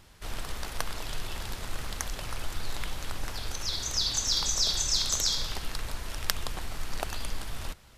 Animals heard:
Eastern Wood pewee, Ovenbird, Red-eyed Vireo